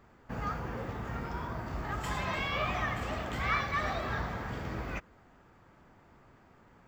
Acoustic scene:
park